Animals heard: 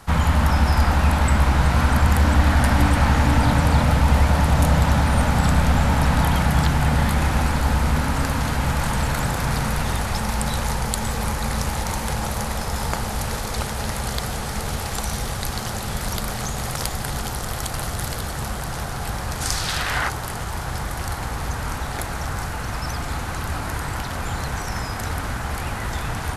Gray Catbird